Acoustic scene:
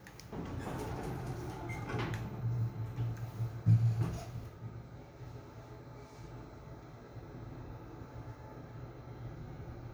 elevator